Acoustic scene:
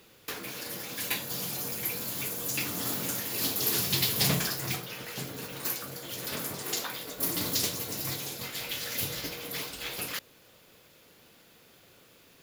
restroom